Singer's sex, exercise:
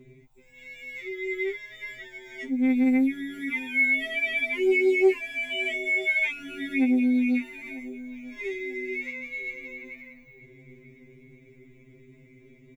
male, scales